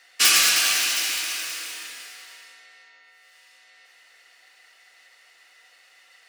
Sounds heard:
crash cymbal, hi-hat, cymbal, percussion, musical instrument, music